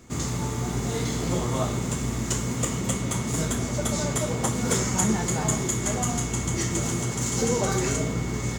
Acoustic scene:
cafe